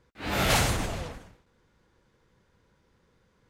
Effects recorded from the field of the ZOOM H6 recorder,and microphone Oktava MK-012-01,and then processed.
game, Sci-fi, futuristic, woosh, morph, abstract, noise, hit, dark